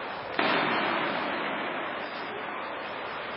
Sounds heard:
fireworks, explosion